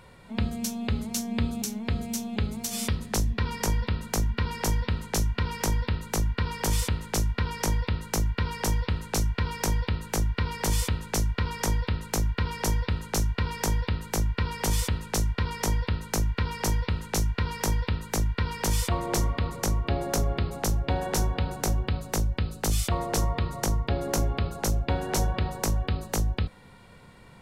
Electrotrex-x4 - electro music loop.
synths: Ableton live,komtakt,Silenth1,Reason